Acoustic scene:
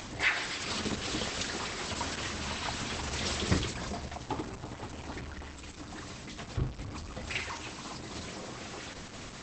kitchen